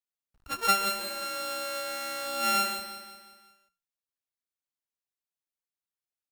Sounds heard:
harmonica, musical instrument, music